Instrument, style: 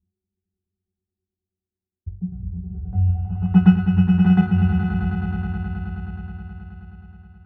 drum kit, pop